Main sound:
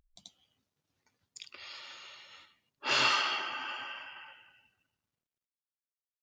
sigh